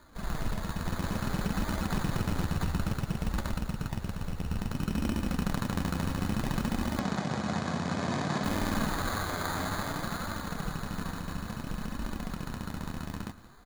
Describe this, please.
A recording of a road that is some meters from our house. Some cars and a motorbike is passing by.
motorbike, road, traffic, way